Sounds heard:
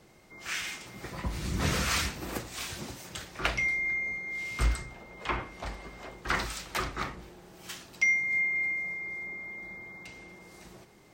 footsteps, phone ringing, window open close